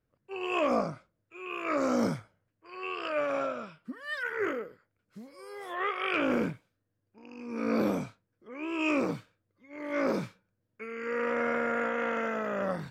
Man grunt, struggling 2
Man grunt, struggling
What else can I say? :D